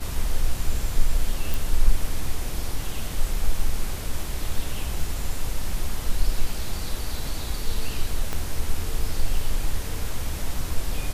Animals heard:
Golden-crowned Kinglet, Ovenbird